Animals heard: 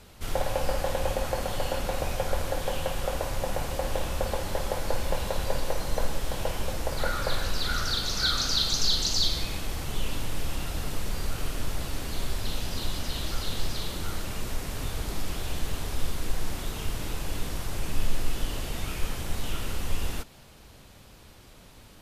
American Crow, American Robin, Black-throated Green Warbler, Ovenbird, Red-eyed Vireo, Winter Wren, Yellow-bellied Sapsucker